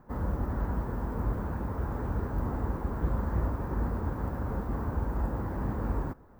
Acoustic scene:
park